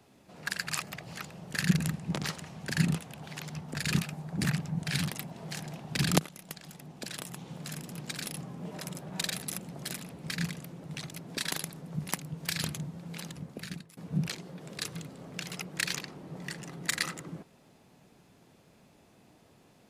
the sound of a co-workers tool belt walking through the hall
footsteps, tool-belt, walking